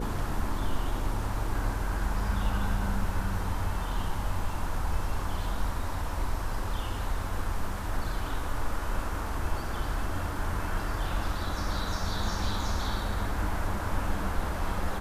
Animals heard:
American Crow, Ovenbird, Red-breasted Nuthatch, Red-eyed Vireo